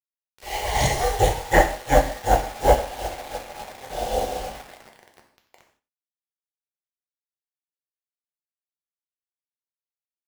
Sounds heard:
laughter, human voice